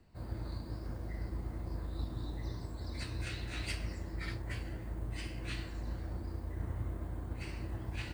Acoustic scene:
park